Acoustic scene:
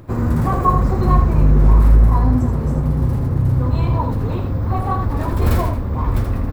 bus